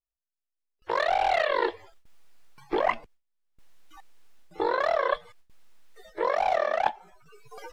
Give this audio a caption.
volpiline calls
these are the types of sounds that volpilines, a creature I made up, make
calls, creature, volpiline